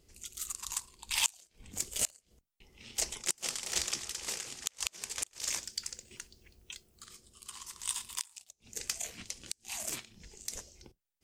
Taking snacks from the package and eating the snacks
bite, chips, crunch, eat, eating, feed, food, snack, snacks